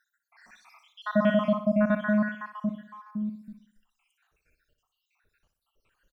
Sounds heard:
wind instrument and woodwind instrument, musical instrument, music